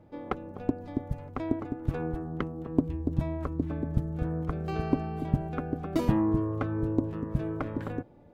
Keep At It loop
Recorded using Digitech JamMan Solo looping pedal. Electric/acoustic guitar and keyboard both plugged in. Layed down base track and then just played around, layering different tones.
slower paced. guitars meander through, playing off each other and the beat.
percussion, acoustic, original, loop, chill, guitar